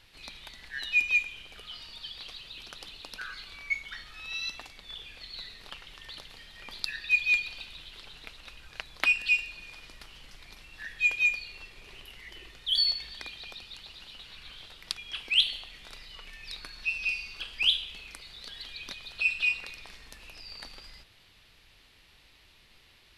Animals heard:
Hawaii Creeper, Iiwi